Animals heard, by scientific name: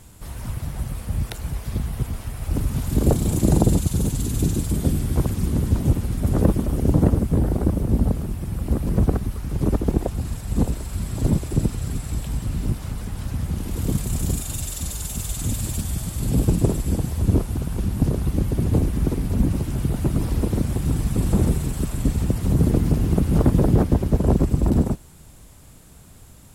Neotibicen superbus